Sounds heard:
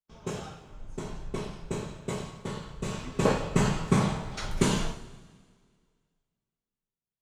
hammer, tools